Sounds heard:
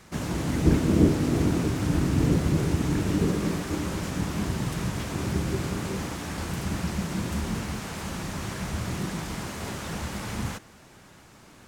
thunder, rain, thunderstorm, water